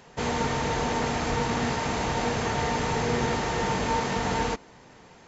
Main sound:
fan